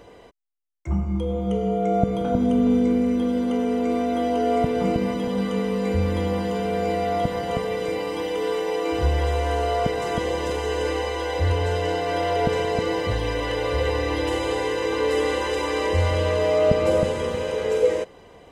Peaceful Ambiance Theme 2
A calm but a bit mysterious background ambiance music.
Hifi, suitable for professional use.
violins, song, ambient